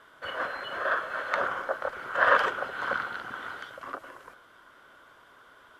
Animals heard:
Apapane